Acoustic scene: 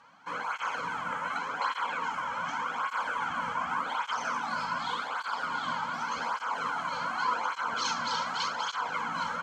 park